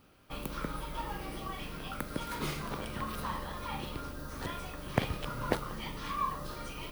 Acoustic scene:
elevator